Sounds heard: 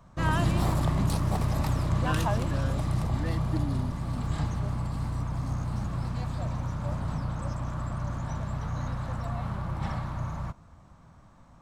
bird, train, wild animals, animal, rail transport, vehicle